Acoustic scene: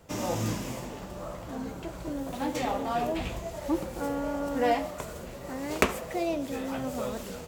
cafe